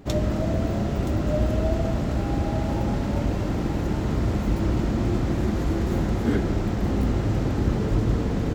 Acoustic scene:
subway